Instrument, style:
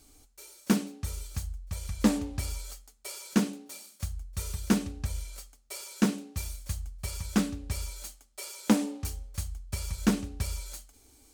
drum kit, hiphop